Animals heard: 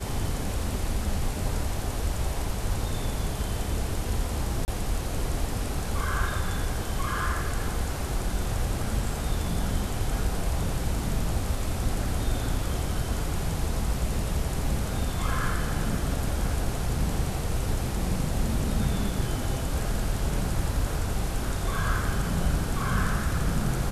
Black-capped Chickadee, Red-bellied Woodpecker